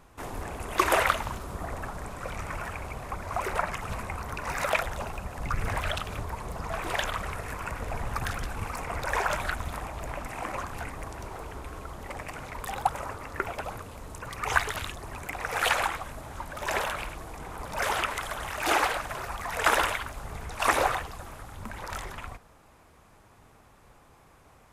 Lake water sound
A recording made at Pamvotis lake Ioannina Northwestern Greece.
Greece, waves, water, Pamvotida, nature, field-recording, Lake, Ioannina, Epirus, Pamvotis